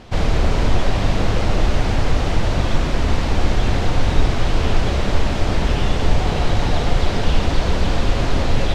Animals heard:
Red-eyed Vireo